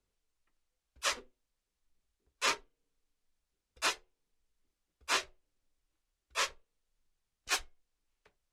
Balloon Creak Short Twist Multiple 2
Recorded as part of a collection of sounds created by manipulating a balloon.
Door, Floor, Close